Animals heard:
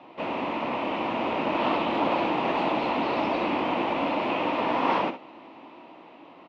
Magnolia Warbler